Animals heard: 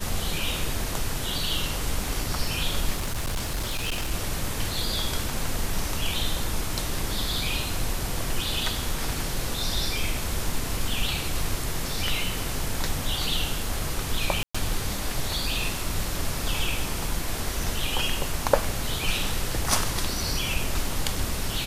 Red-eyed Vireo